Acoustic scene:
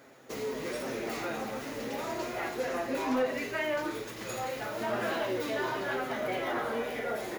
crowded indoor